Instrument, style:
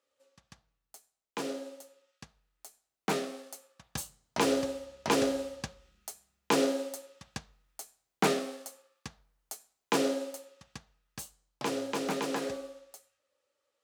drum kit, hiphop